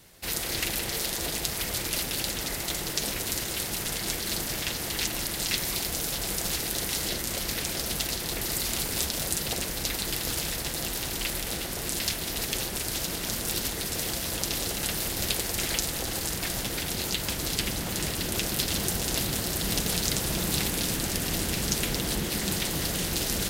Rain and frogs 3
As the wind changes, frogs in the pond become quiet, then resume singing. The acoustics of the rain changes throughout the recording as the wind blows it in different directions.
california, field-recording, frogs, nature, night, rain, spring